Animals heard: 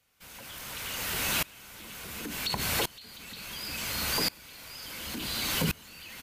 Little Bee-eater